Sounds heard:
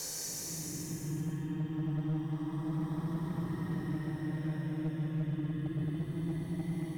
female speech and woman speaking, speech, human voice